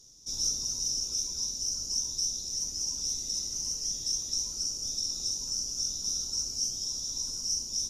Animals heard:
Black-faced Antthrush, Hauxwell's Thrush, Thrush-like Wren, unidentified bird